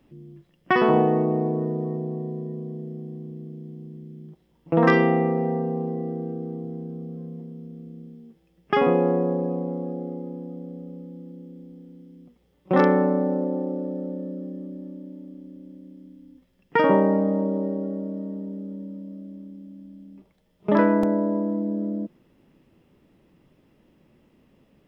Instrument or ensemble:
electric guitar